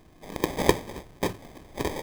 lino 15d darkshoes onoff
Putting dark shoes on/off on linoleum. Recorded with a ZOOM H2 in a basement of a house, normalized with Audacity.